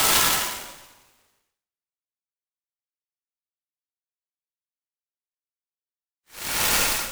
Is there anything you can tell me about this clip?
Geology Stones and Bars
This recording is of a stone ringing against the bars holding up the banister of a spiral staircase in the geology library at Stanford University
aip09, bar, hit, ring, stairs, stanford, stanford-university, stone, strike